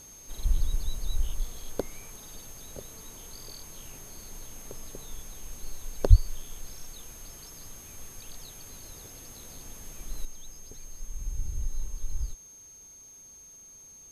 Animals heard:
Eurasian Skylark